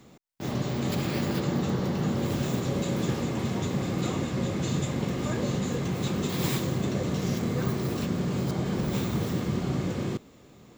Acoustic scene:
subway